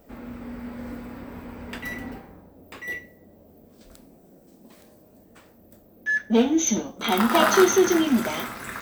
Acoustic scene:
kitchen